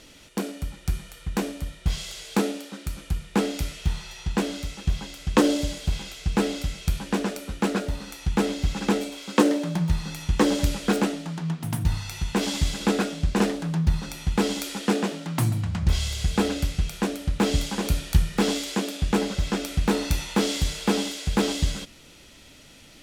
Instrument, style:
drum kit, rock